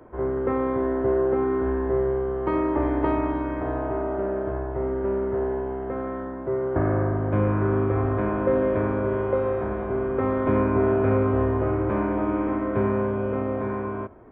Created from sampled piano notes in music production software.